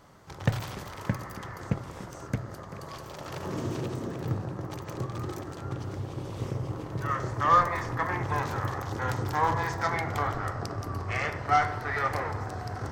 200213 Escola Projecte Ciutat del Futur
20-02-13 Escola Projecte
History of an action that occurs in a future city. Foot step sounds surrounded by future city sounds like motors and propellants. Starts to rain. The rain increases and the footsteps accelerate until the character arrives home and a robotic voice says welcome home.
ciutat, MTG, city, Phonos, futur, future